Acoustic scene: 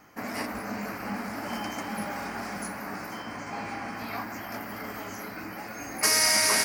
bus